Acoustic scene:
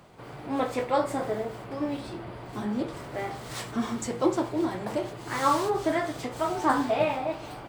elevator